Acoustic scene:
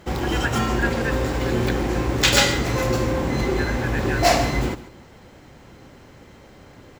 restaurant